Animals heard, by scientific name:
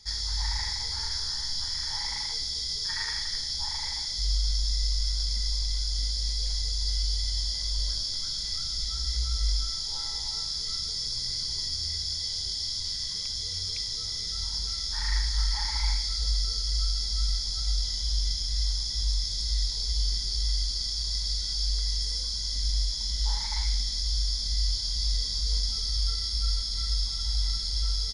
Boana albopunctata